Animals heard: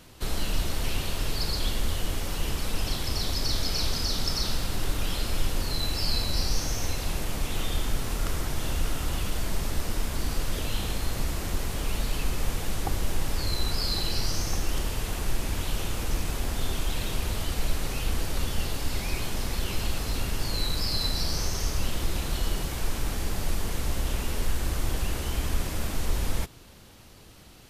Black-throated Blue Warbler, Eastern Wood pewee, Ovenbird, Scarlet Tanager